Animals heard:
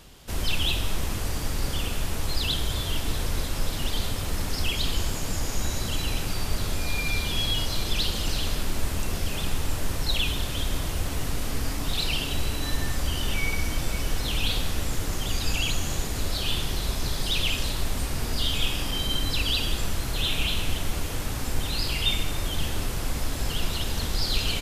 Black-capped Chickadee, Hermit Thrush, Ovenbird, Red-eyed Vireo